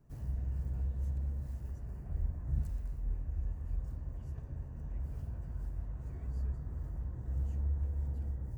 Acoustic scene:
car